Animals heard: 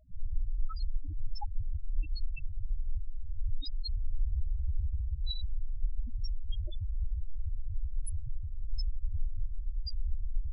Red-eyed Vireo